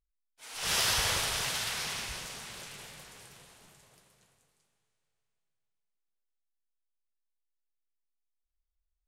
Water Puddle Splash
The artificial sound of a carwheel going through a rain puddle. Car sounds sold separately.
Could also be the sound of a single wave.
I made this just to try out a new compositing technique. More practice needed...
Its not perfect, but if you or anyone find it useful, I'll be extremely happy!
At least I get a participation ribbon... right? Right??
Personal note:
This is my first sound to pass 100 downloads. It might not be the world's most impressive milestone, but as someone who loves to manipulate, and play with sound, as well as give others the resources to create something creative of their own, it truly means alot to me. Knowing that over 100 people at this point, found my creation useful in some way, brings great joy to me. I wish you all good luck in your various exciting projects.
Take care, and stay creative.
(Milestone passed on 18th of May/2021)
car, ocean, wheel, waves, shore, beach, composite, puddle, splash, water, wave, rain, sea